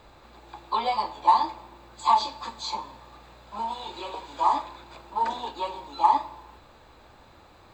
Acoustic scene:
elevator